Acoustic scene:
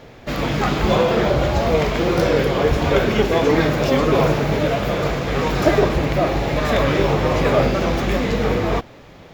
crowded indoor